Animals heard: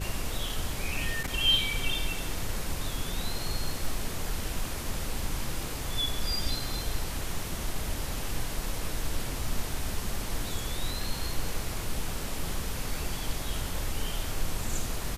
Eastern Wood pewee, Hermit Thrush, Scarlet Tanager